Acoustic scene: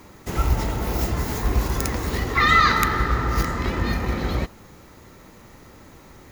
residential area